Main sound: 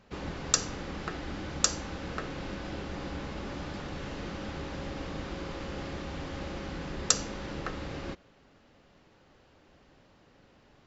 valve